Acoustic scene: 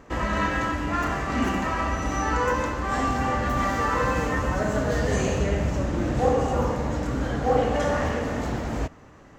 subway station